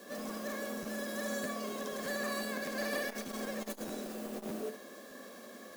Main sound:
mosquito